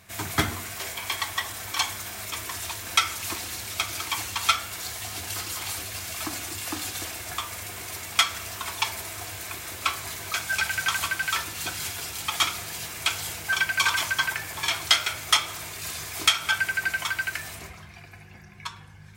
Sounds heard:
cutlery dishes, phone ringing, running water